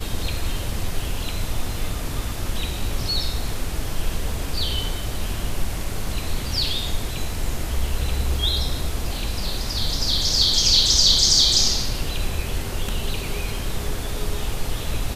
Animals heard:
American Robin, Blue-headed Vireo, Ovenbird